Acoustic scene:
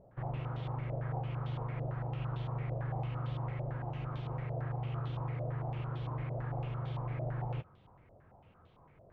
elevator